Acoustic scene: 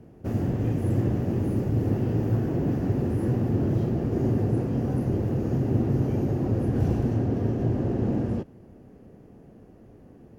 subway